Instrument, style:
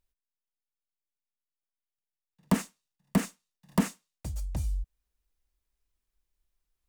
drum kit, funk